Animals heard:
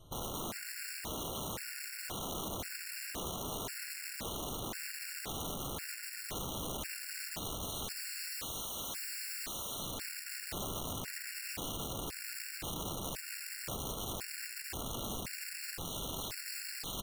Ovenbird, Red-eyed Vireo, Wood Thrush